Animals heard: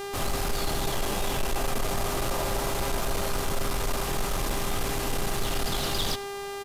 Eastern Wood pewee, Ovenbird, Veery